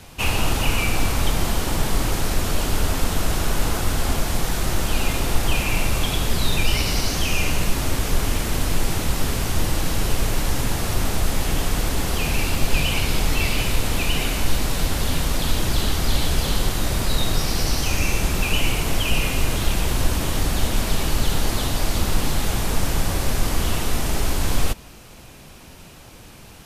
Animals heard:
American Robin, Black-throated Blue Warbler, Ovenbird